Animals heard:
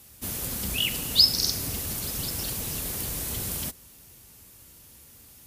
Red-backed Scrub-Robin